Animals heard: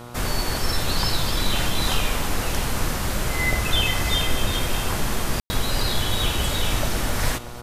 Hermit Thrush, Veery